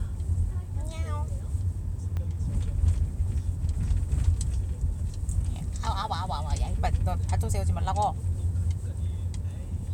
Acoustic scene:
car